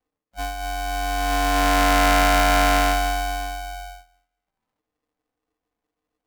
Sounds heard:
wind instrument and woodwind instrument, musical instrument, music